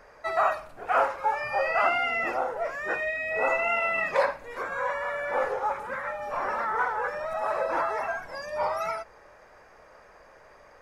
A pack of Alaskan Huskies barking and whimpering.
animal, bark, barking, canine, crying, dog, dogs, howl, pack, puppy, whimpering, whining, woof